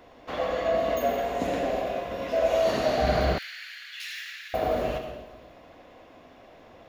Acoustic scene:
subway station